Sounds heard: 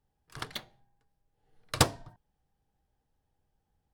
microwave oven, domestic sounds and home sounds